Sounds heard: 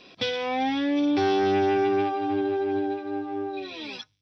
guitar, plucked string instrument, musical instrument, music